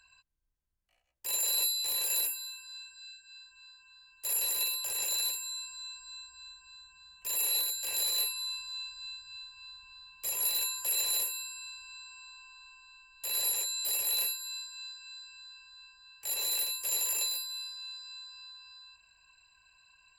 1ft dry 8 rings
60s, 70s, 746, 80s, analogue, GPO, Landline, office, phone, post, retro, telephone